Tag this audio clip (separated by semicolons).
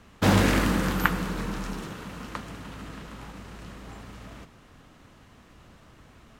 auto; car; pass; road; street